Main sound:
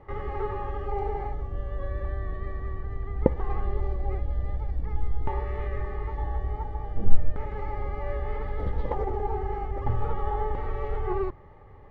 mosquito